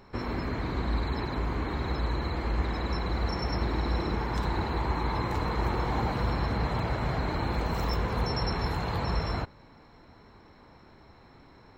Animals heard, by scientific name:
Xenogryllus marmoratus